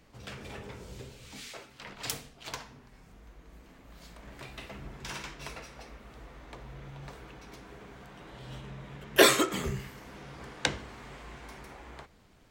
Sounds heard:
window open close